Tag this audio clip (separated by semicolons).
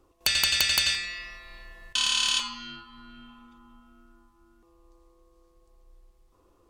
bits; fragments; lumps; melody; movie; music; toolbox